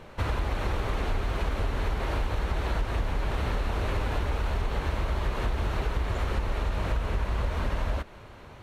Iguassú River
This recording is made not of the falls but of the water right before the falls, so you can hear the roar of the falls in the background, but the recording is dominated by the sound of the river approaching them. I made the recording on the Brazilian side of the falls, if that makes any difference to you.
falls, flow, foz-do-iguacu, iguacu, iguassu, nature, river, riverside, water